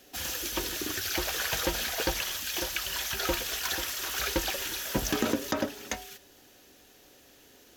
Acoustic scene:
kitchen